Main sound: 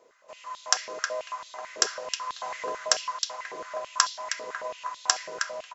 valve